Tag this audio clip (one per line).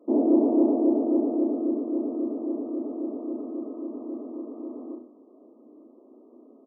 bass
droney
low
voice